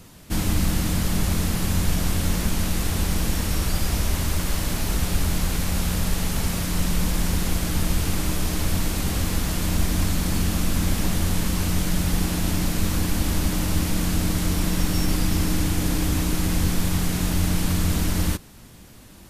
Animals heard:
Black-throated Green Warbler